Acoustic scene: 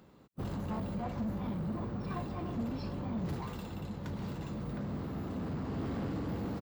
bus